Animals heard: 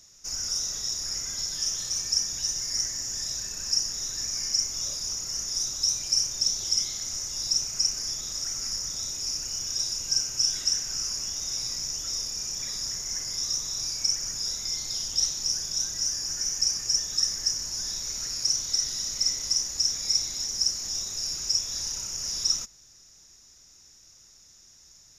Collared Trogon, Dusky-capped Greenlet, Hauxwell's Thrush, Thrush-like Wren, Undulated Tinamou, Wing-barred Piprites